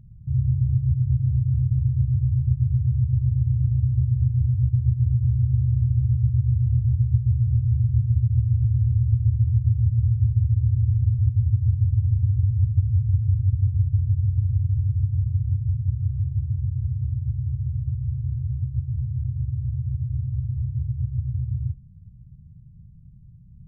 IMG 4343 1kl
the sample is created out of an image from a place in vienna
image, synthesized, Thalamus-Lab, processed